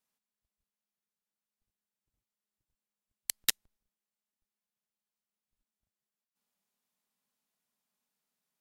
cocking dragoon
Audio of a dragoon pistol being cocked. It was probably an Italian copy of an American-made unit. May require some trimming and buffing. I think I recorded this with an AKG Perception 200 using Cool Edit -- and I did it to get my room-mate to leave (after we recorded the sounds of several of his guns and a sword .